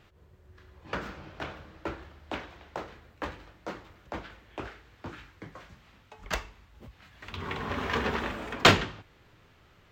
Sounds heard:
footsteps, window open close